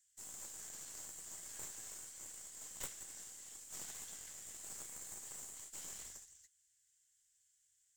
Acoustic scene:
kitchen